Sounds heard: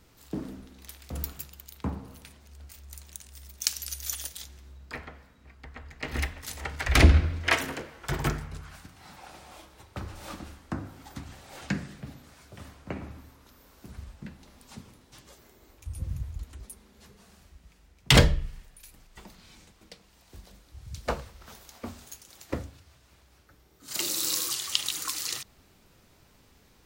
door open close, footsteps, keychain, running water